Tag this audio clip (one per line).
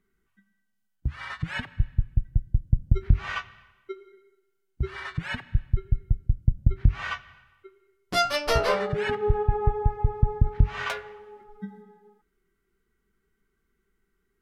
Aalbers
Calidoscopi19
SantAndreu
SaraFontan
Soundscapes